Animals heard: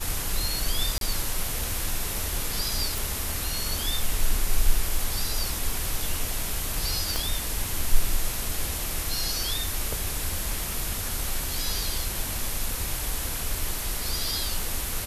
Hawaii Amakihi